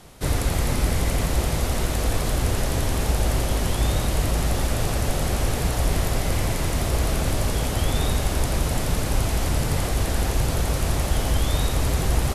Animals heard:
Eastern Wood-Pewee